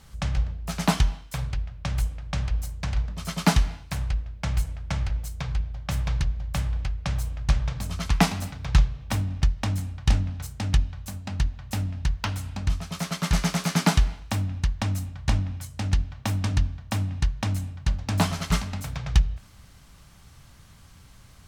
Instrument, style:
drum kit, jazz